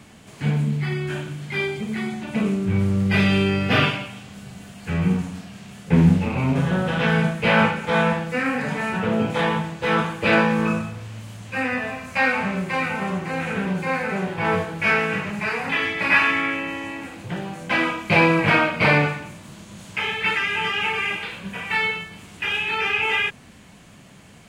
Electric Guitar Test inside Music Shop
Guitarist plays some test music sounds with Electric Guitar in the Hall of Music Shop
rehearsal, live-music, live-sound, probe, guitarist, music-hall, chords, live-guitar-sound, test, music-sounds, electric-guitar, testing, music-shop, music-stock